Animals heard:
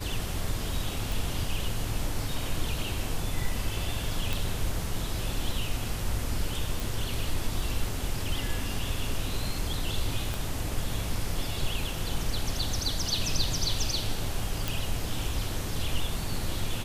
Eastern Wood pewee, Ovenbird, Red-eyed Vireo, Wood Thrush